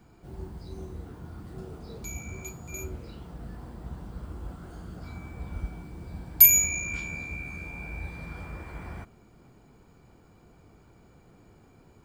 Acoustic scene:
residential area